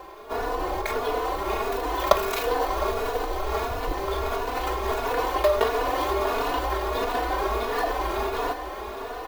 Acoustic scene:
park